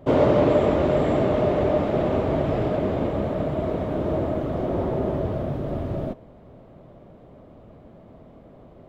Three recordings of a train leaving an underground station.